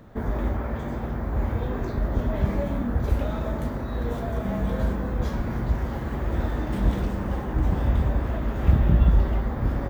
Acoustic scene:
residential area